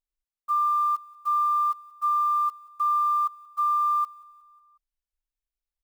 machinery siren
beeps generated in audacity and edited to sound like an industrial warning alarm, like on a reversing truck.